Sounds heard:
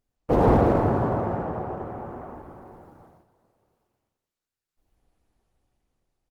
explosion